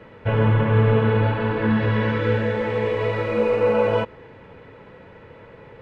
Soundscape produced from one looped sample in Metasynth.
atmosphere, metasynth, atmos, ambient, pad, soundscape, drone